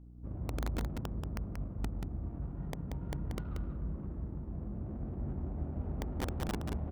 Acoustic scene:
residential area